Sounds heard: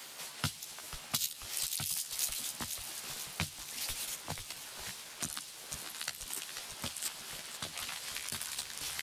walk and footsteps